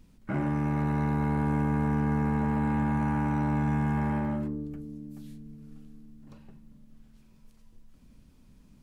overall quality of single note - cello - D2
Part of the Good-sounds dataset of monophonic instrumental sounds.
instrument::cello
note::D
octave::2
midi note::26
good-sounds-id::1942
dynamic_level::mf
cello, D2, multisample, neumann-U87, single-note